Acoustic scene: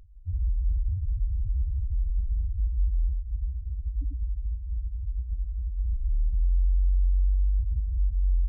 car